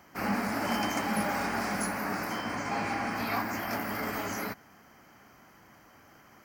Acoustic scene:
bus